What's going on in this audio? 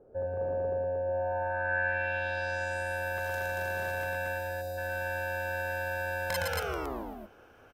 PGJ TelPickupCoil Recording Raw.07 Exterior Hard Drive
In the spirit of the jam, as a thank you for the chance to be a part of such an awesome event and to meet new incredibly talented people, I decided to give away for free some samples of recording I did of electric current and some final SFX that were used in the game. I hope you find these useful!
This is raw sample of an exterior hard drive switching on and off I recorded with a telephone pickup coil, during the Prometheus Game Jam of 2017 in the town of Lavrio. This was heavily processed for our game "Breach" for various SFX.
drive, electric-current, electricity, hard, hum, noise, shut-down, start-up, telephone-pickup-coil